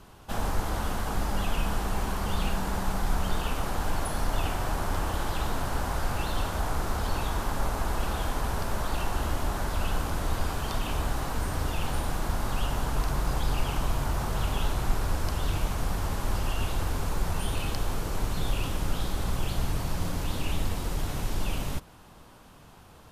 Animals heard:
Red-eyed Vireo